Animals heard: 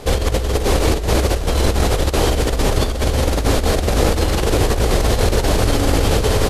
American Goldfinch